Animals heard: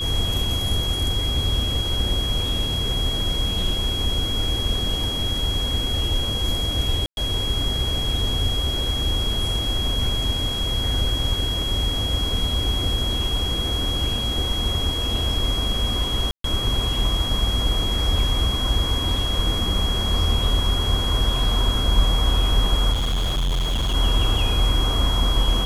Baltimore Oriole